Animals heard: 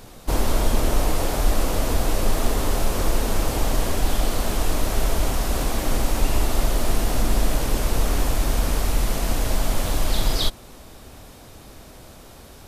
Ovenbird